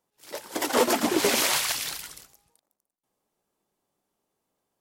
ice drill pull out of hole gushy splash with slush and snow nice detail2
ice drill pull out of hole gushy splash with slush and snow nice detail
hole, slush